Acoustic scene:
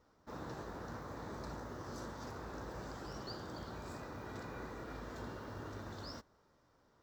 park